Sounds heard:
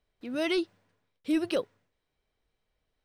child speech and kid speaking, speech, human voice